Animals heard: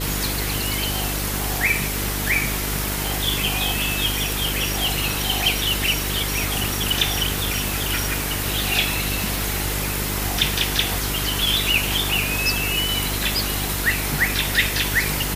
Common Bulbul